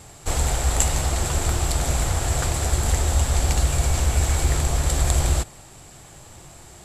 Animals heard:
Tufted Titmouse